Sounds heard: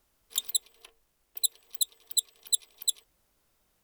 mechanisms